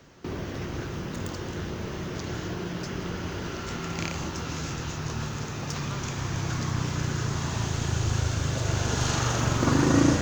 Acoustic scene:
street